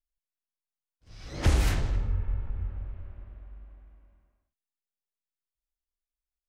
Riser Hit sfx 040
Riser Hit effect,is perfect for cinematic uses,video games.
Effects recorded from the field.
Recording gear-Zoom h6 and Microphone - RØDE NTG5
REAPER DAW - audio processing
sweep, deep, riser, logo, bass, game, indent, epic, cinematic, hit, stinger, effect, industrial, thud, explosion, implosion, movement, sub, reveal, video, tension, metal, trailer, impact, boom, sound, transition, whoosh, gameplay